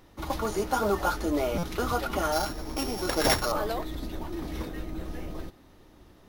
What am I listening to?
From summer 2008 trip around Europe, recorded with my Creative mp3 player.Announcement on train in 3 languages!
train, travel, field-recording